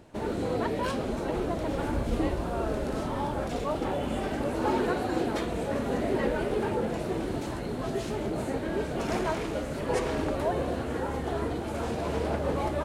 Students lunchtime
2014/11/23 - Alexandria, Egypt
12:30pm - University neibourghood.
Students having sandwiches for lunch.
XY Couple with windscreen